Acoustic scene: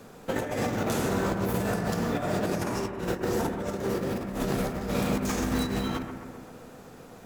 cafe